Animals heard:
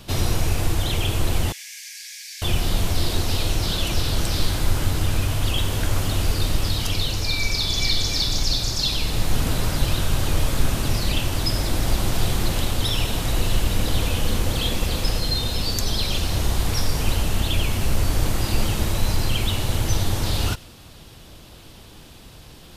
Eastern Wood pewee, Hairy Woodpecker, Hermit Thrush, Ovenbird, Red-eyed Vireo